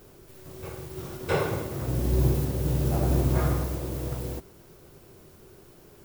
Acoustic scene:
elevator